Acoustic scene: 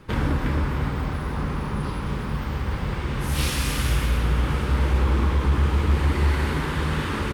street